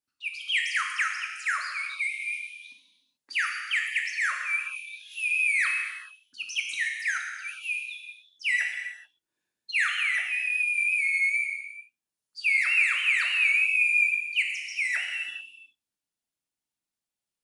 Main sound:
bird chirp